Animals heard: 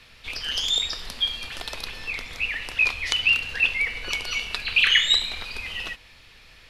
Apapane, Iiwi, Omao, Red-billed Leiothrix